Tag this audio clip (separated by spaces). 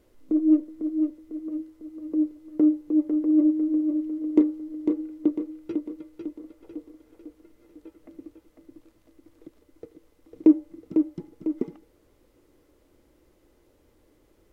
meditation experimental noise creepy flute mellow scary feedback